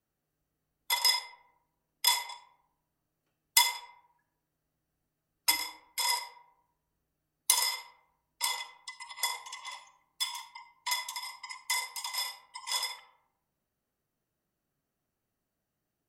forks in a bowl in a sink
Sound of a fork in a bowl, though it was interesting. Recorded with a Sony IC Recorder and processed in FL Studio's Edison sound editor.
bowl, dishes, fork, sony-ic-recorder